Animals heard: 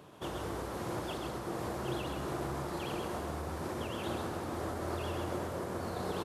Red-eyed Vireo